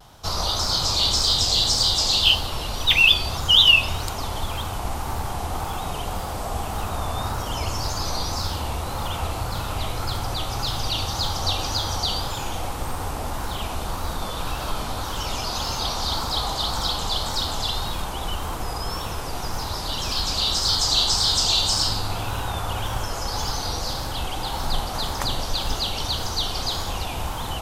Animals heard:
Black-capped Chickadee, Black-throated Green Warbler, Chestnut-sided Warbler, Eastern Wood pewee, Ovenbird, Red-eyed Vireo, Scarlet Tanager, Unknown